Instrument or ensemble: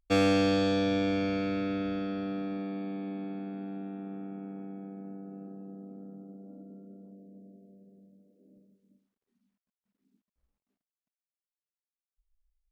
harpsichord